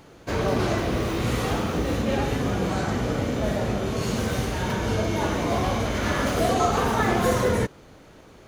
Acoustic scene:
crowded indoor